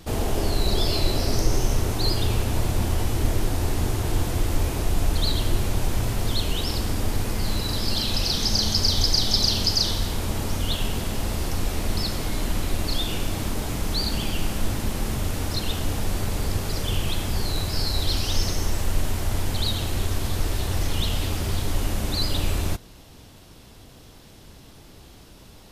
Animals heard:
Black-throated Blue Warbler, Ovenbird, Red-eyed Vireo